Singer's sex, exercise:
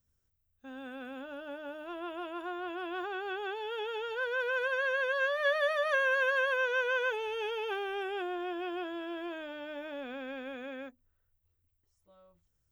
female, scales